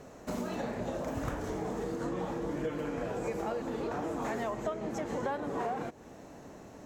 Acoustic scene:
crowded indoor